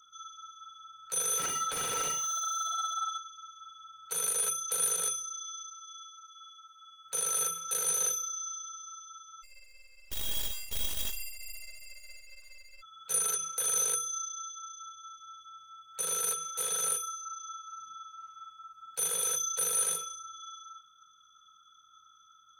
Old Telephone Ring
Old style telephone ring, (with a real bell) used by Australian and British phone systems, remixed, many thanks to the original recorder who had to put up with loud kids, noisy mates with cell phones who stomp across the floor and wives that talk when they are recording.